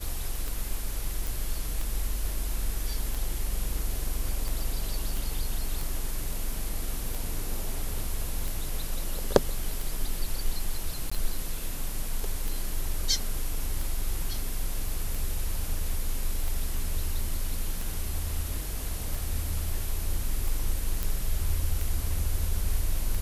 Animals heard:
Hawaii Amakihi